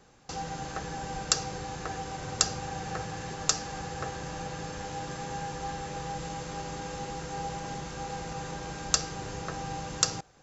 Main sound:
valve